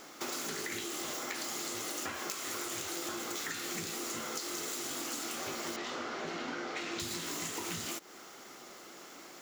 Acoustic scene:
restroom